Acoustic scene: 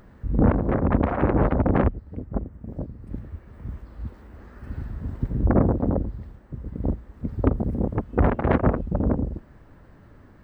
residential area